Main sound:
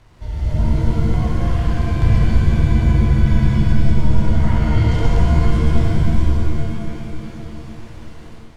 mosquito